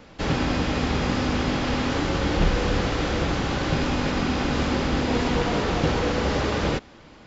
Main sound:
slide rail